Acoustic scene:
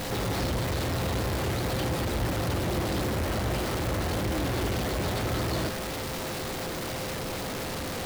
residential area